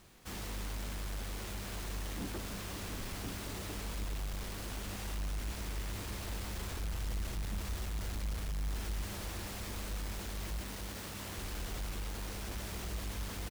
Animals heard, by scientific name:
Stenobothrus stigmaticus